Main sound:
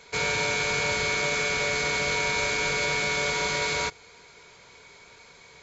pump